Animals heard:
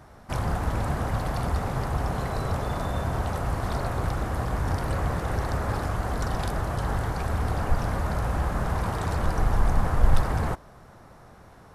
Black-capped Chickadee